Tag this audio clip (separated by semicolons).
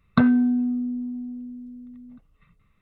amp; bleep; blip; bloop; contact-mic; electric; kalimba; mbira; piezo; thumb-piano; tines; tone